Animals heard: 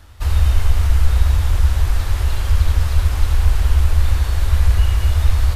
Ovenbird, Winter Wren